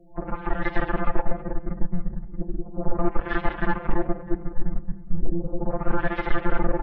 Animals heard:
Black-and-white Warbler, Ovenbird, Scarlet Tanager